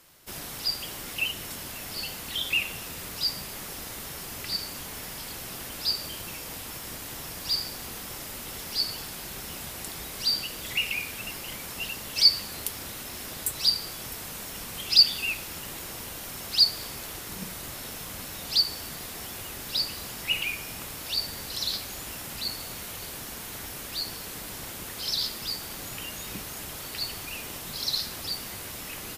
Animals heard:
African Pied Wagtail, Brimstone Canary, Common Bulbul